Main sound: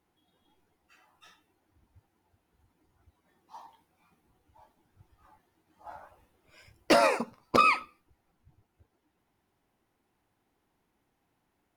cough